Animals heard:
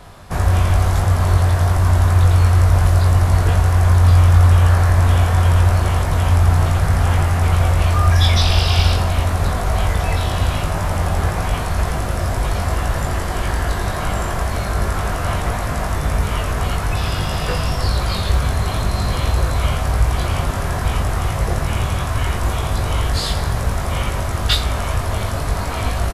Red-winged Blackbird